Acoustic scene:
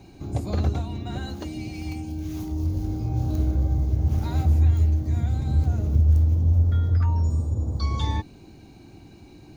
car